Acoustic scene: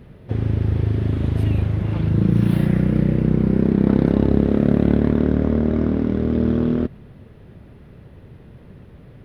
street